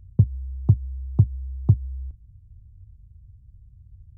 Made of 5 different layered kick beats for the ultimate low, chest hitting experience. Sub Kick Beat Low ultra super mega dance club
groove, club, sub, kick, 1, dance, beat, loop, kickdrum, deep, drum, ultra, clean